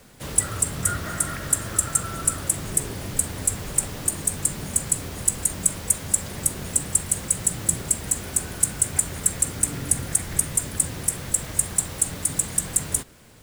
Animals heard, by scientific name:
Decticus albifrons